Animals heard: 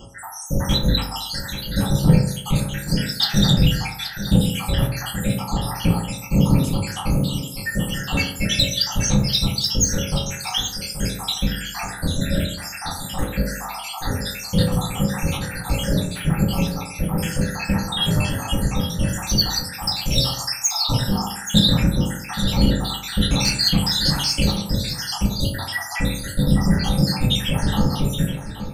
Hermit Thrush, Indigo Bunting, Mourning Warbler, Ovenbird, Red-eyed Vireo